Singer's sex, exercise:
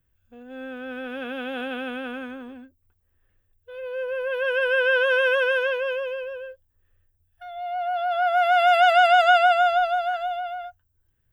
female, long tones